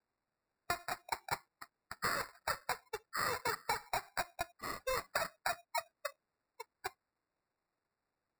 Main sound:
laughter